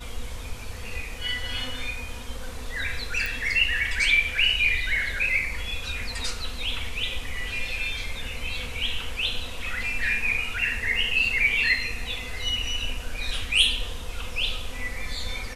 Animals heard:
Iiwi, Red-billed Leiothrix